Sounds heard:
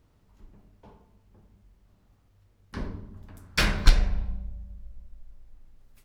slam, door, domestic sounds and home sounds